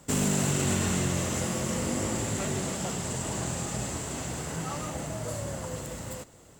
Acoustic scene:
street